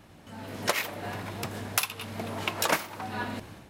20141126 cashbox H2nextXY
Sound Description: Kasse öffnen, Geld, schließen
Recording Device: Zoom H2next with xy-capsule
Location: Universität zu Köln, Humanwissenschaftliche Fakultät, HF 216 (EG, Cafeteria)
Lat: 6.92
Lon: 50.933889
Date Recorded: 2014-11-26
Recorded by: Saskia Kempf and edited by: Tim Meyer
Field-Recording, Cologne